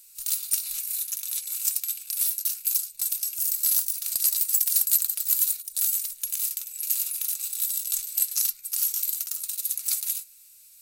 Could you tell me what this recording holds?
coindrop-sample
4 layers of coins being dropped into palms, blended and panned forming a continuous clinking sound. Always fun to see what people get up to though, so post a link here with your work if you want to :)
coins, metal, gold, cash, jackpot, coin, clinking